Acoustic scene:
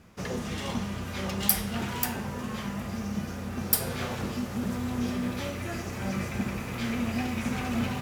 cafe